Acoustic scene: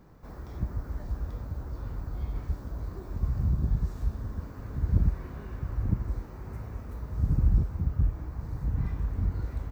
residential area